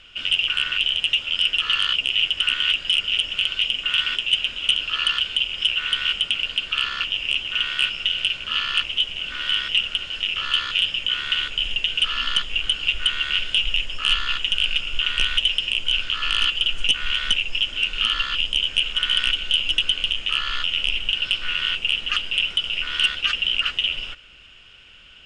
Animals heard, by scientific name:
Leptodactylus latrans, Scinax perereca, Sphaenorhynchus surdus